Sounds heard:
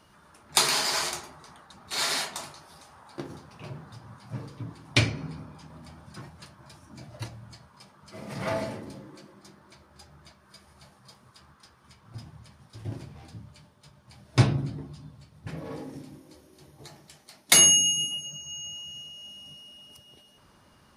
microwave